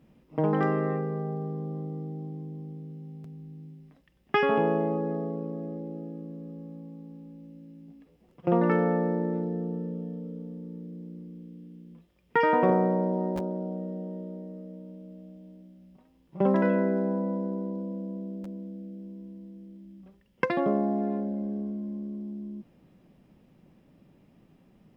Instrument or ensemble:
electric guitar